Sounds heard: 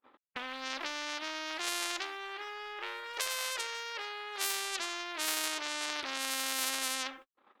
trumpet, brass instrument, musical instrument, music